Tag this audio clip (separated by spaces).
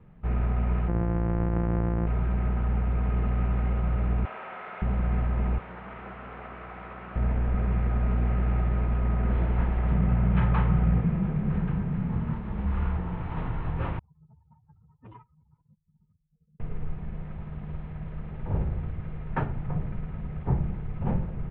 voice wind field field-recording loading load noise truck clicks birds kolding denmark buzz engine forklift trator